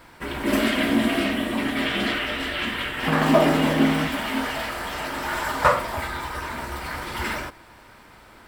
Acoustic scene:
restroom